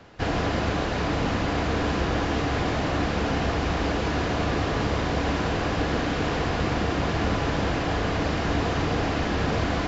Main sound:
fan